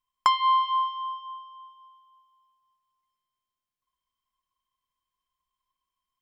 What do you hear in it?
DX Harp-C5
The DX-Harp sound,made popular by Ray Lynch. Created with Dexed-VST and audacity
DX-Harp, DX-7-Harp, Harp, Dexed-Harp, FM-Harp, Electric-Harp